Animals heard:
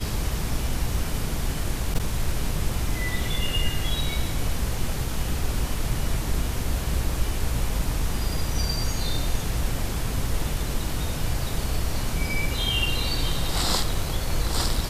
Hermit Thrush, Winter Wren